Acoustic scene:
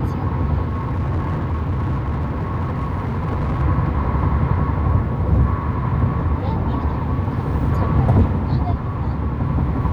car